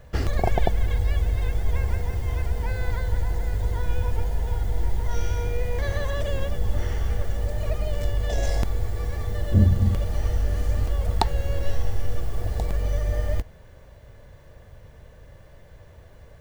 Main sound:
mosquito